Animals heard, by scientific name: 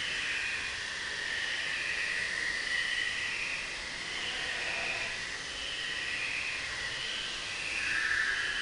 Boana bischoffi, Sphaenorhynchus surdus